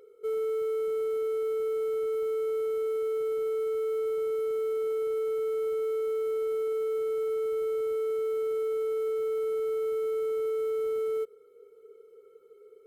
Doepfer A-110-1 VCO Triangle - A4
Sample of the Doepfer A-110-1 triangle output.
Captured using a RME Babyface and Cubase.
electronic, triangle-wave, wave, analog, Eurorack, modular, synthesizer, A-100, multi-sample, VCO, triangular, triangle, raw, oscillator, analogue, waveform, A-110-1, basic-waveform, sample